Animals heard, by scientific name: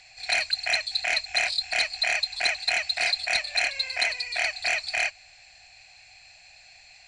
Dendropsophus nanus, Physalaemus albonotatus, Scinax fuscovarius